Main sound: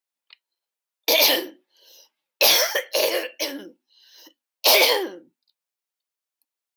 throat clearing